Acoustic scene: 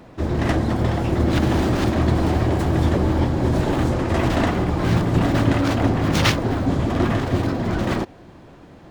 bus